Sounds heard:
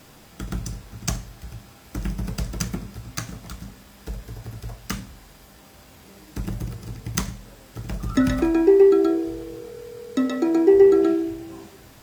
keyboard typing, phone ringing